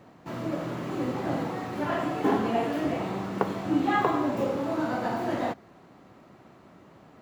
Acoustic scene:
crowded indoor